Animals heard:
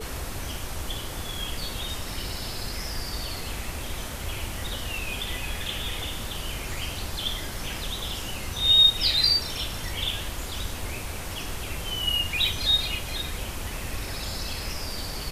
Black-headed Grosbeak, Hermit Thrush, Orange-crowned Warbler, Pacific-slope Flycatcher